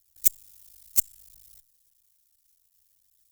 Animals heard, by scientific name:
Eupholidoptera megastyla